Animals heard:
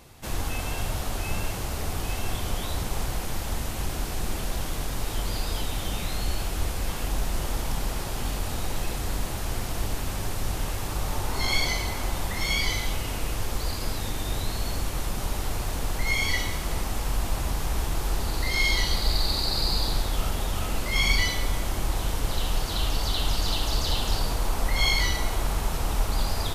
Blue Jay, Common Raven, Eastern Wood pewee, Ovenbird, Pine Warbler, Red-breasted Nuthatch, Veery